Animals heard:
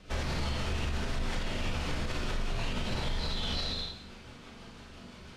Ovenbird, Red-eyed Vireo